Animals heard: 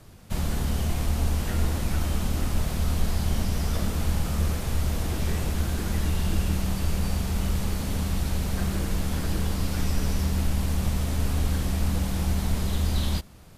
Northern Parula, Ovenbird, Red-winged Blackbird